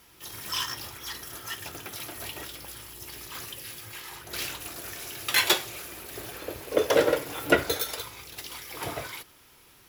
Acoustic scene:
kitchen